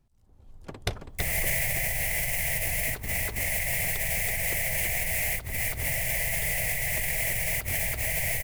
Car door open and close